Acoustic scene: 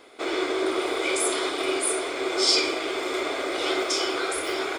subway